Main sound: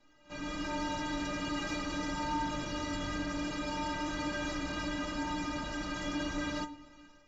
fan